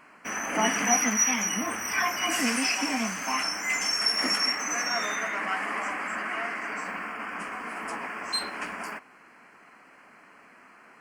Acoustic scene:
bus